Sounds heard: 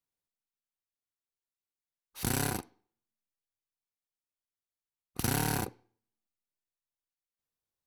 drill, power tool, tools